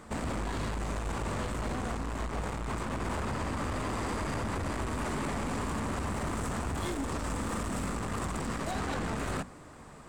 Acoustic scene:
street